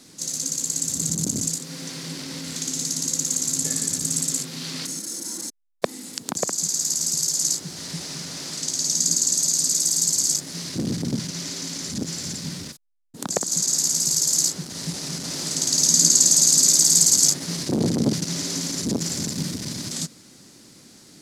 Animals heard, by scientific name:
Chorthippus biguttulus